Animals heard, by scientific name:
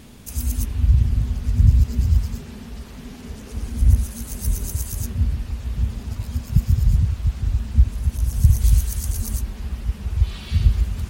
Pseudochorthippus parallelus